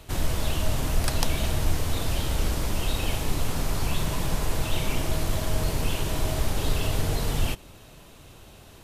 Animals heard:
Red-eyed Vireo